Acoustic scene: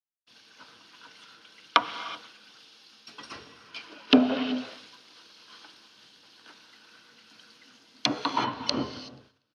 kitchen